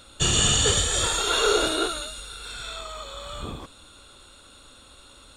zmb2 dead
This is a my improvisation with microphone
zombie, dead, dead-zombie